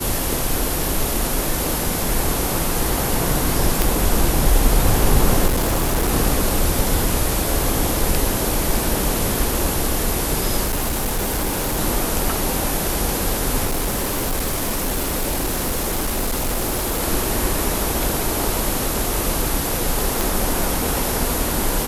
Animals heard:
Hawaii Amakihi